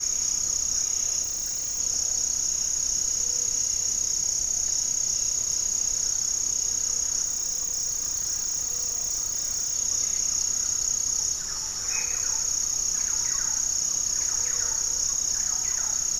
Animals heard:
Black-faced Antthrush, Buff-breasted Wren, Gray-fronted Dove, Great Antshrike, Thrush-like Wren